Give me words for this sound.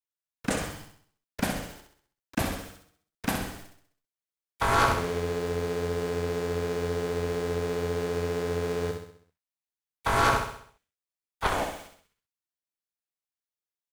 Energy Sword
Laser, Sword, Energy-sword, Electricity, Sci-Fi, Lightsaber, Beam